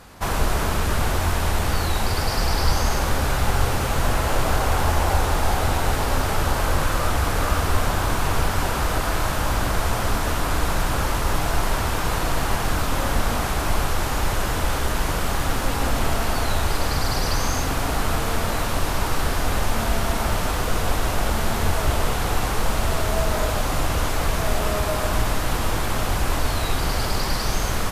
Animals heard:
Black-throated Blue Warbler